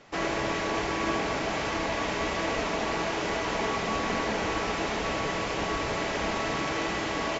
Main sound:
fan